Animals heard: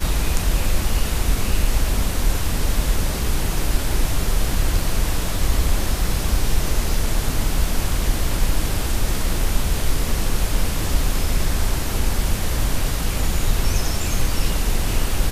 Black-throated Green Warbler, Brown Creeper, Scarlet Tanager